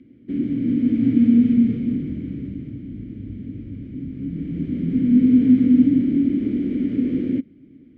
Wavy Engine Sound
A sound for a science fiction background or for a trance/electronic track. It is a slowed down, distorted recording of a high-speed machine with other rackets inside.
Ambiance, Ambient, Background, Electronic, Fiction, Futuristic, Science, Space, Starship, Strange, Trance, Wave